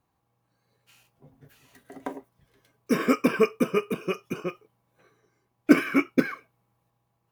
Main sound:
cough